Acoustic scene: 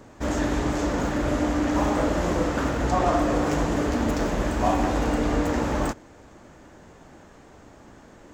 subway station